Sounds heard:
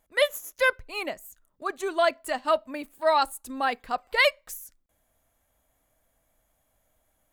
female speech and woman speaking, yell, speech, human voice, shout